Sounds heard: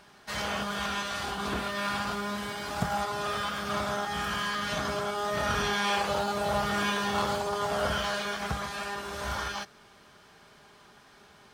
vacuum cleaner